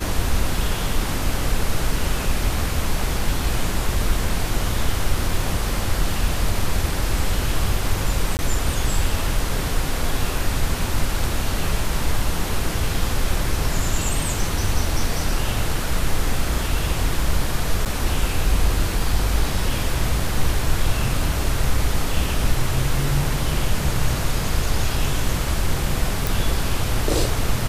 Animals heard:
Blackburnian Warbler, Red-eyed Vireo